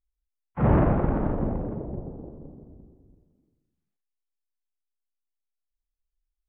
Synthesized Thunder 01
Synthesized using a Korg microKorg
lightning, synthesis, thunder, weather